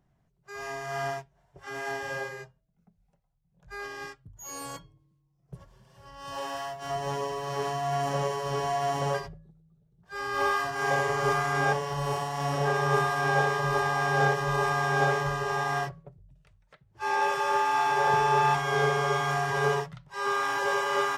Hurdy Gurdy Textures 01
Free hurdy-gurdy playing with no specific tuning or melody in mind. Tuning peg and some other noises also recorded.